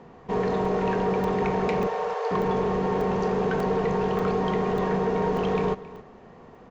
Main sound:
pump